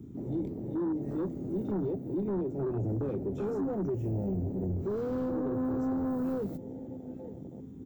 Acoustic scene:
car